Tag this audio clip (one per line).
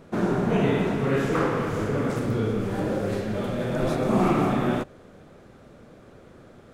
church
echo
field-recording
Spain
ourense
spanish
voices